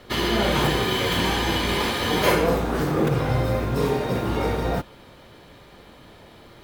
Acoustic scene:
cafe